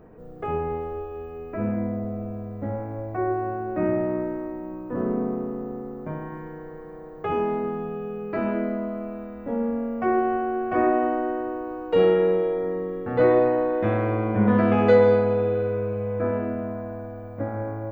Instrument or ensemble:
solo piano